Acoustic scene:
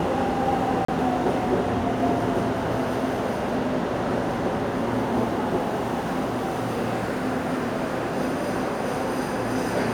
subway station